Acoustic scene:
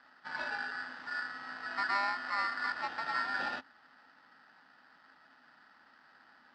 cafe